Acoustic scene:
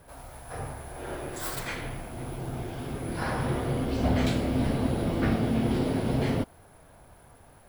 elevator